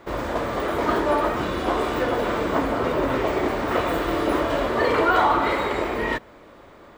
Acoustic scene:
subway station